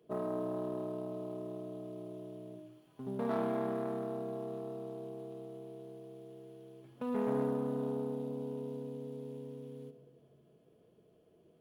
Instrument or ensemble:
electric guitar